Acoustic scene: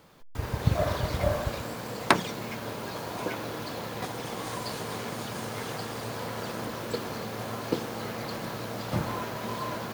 park